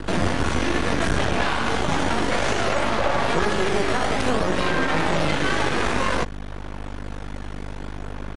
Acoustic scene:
crowded indoor